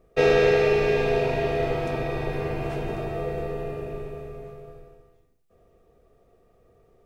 cymb lowgog
a percussion sample from a recording session using Will Vinton's studio drum set.
cymbal, studio, gong, hi, crash, percussion